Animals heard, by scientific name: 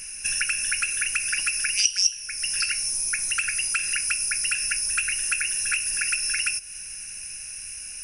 Dendropsophus minutus, Dendropsophus nanus, Leptodactylus podicipinus